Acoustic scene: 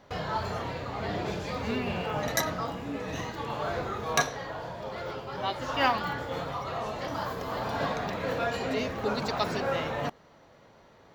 restaurant